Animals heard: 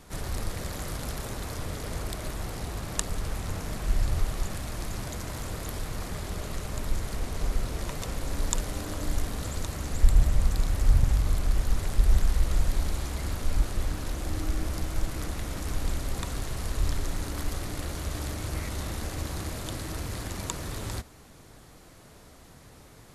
Mallard, Northern Cardinal